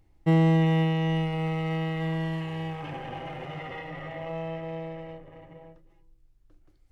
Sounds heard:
bowed string instrument, musical instrument, music